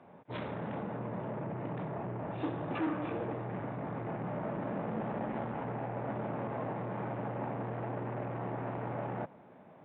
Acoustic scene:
elevator